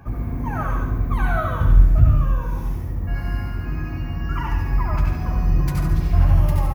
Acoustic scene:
car